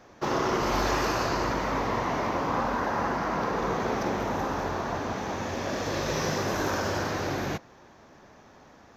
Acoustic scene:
street